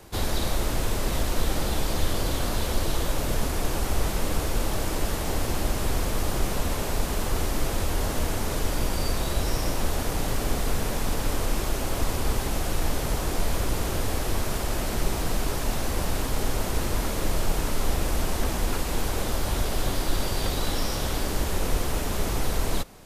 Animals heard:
Black-throated Green Warbler, Ovenbird